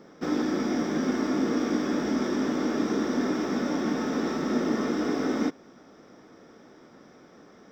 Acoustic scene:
subway